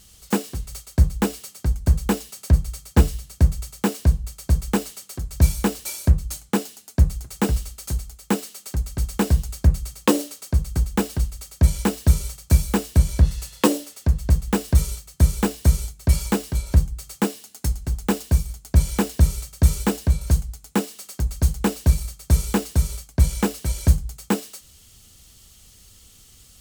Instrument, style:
drum kit, rock